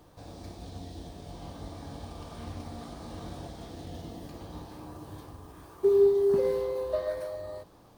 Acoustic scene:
elevator